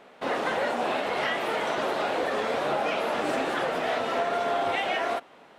Beer tent in munich during the oktoberfest in the year 2000.
Recorded with a Sony DCR-PC100 Video-Camcorder.